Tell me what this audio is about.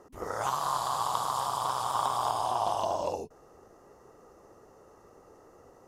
High Growl recorded by Toni